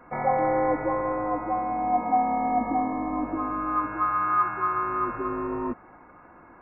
pure data improvisations (3)
estudos e divertimentos diversos ao pd.